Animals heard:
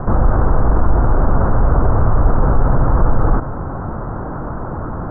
Winter Wren